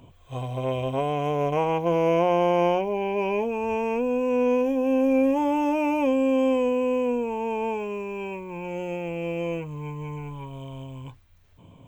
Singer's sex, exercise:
male, scales